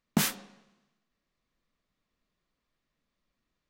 a snare sample I made based off a DM5 and a 707 snare sample as a base alongside lots of processing!